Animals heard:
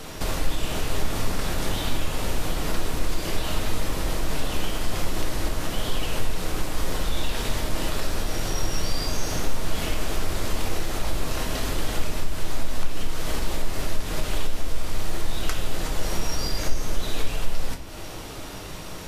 Black-throated Green Warbler, Red-eyed Vireo